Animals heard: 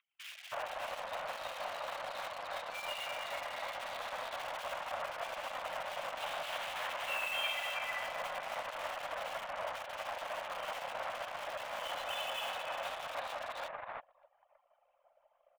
Ovenbird, Wood Thrush